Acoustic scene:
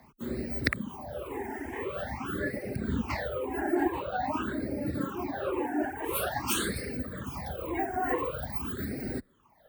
cafe